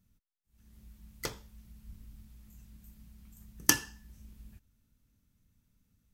light switch being flicked on and off
flick, light, switch